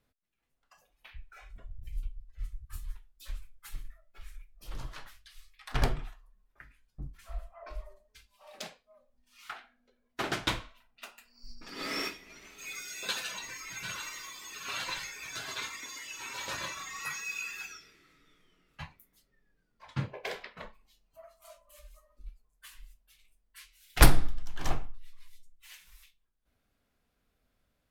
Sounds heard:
door open close, footsteps, vacuum cleaner, window open close